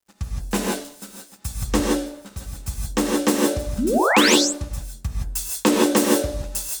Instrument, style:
drum kit, funk